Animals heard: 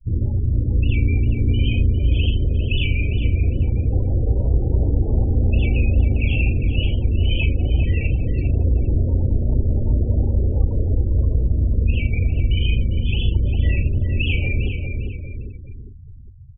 American Robin